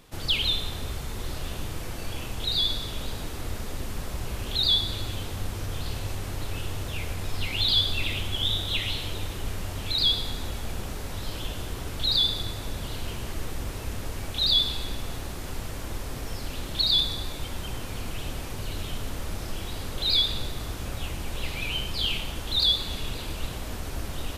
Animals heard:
Blue-headed Vireo, Red-eyed Vireo, Scarlet Tanager